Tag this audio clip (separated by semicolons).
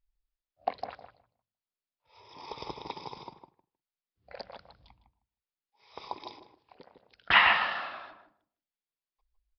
Gulg; shotgun-mic; Slirpping; universal-audio